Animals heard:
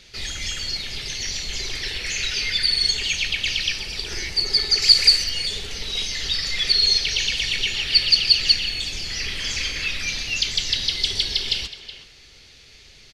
Apapane, Iiwi, Omao